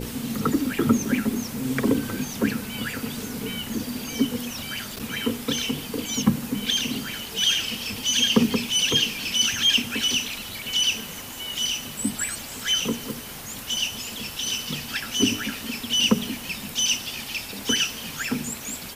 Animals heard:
Crested Francolin, Red-cheeked Cordonbleu, Red-fronted Barbet